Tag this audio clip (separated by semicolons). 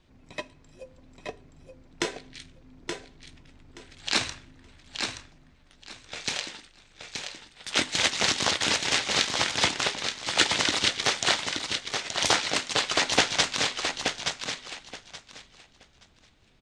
alcohol; bar; martini; Shaker